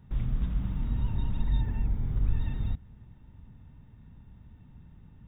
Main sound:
mosquito